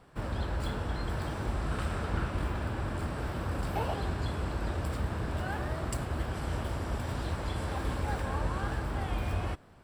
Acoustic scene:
park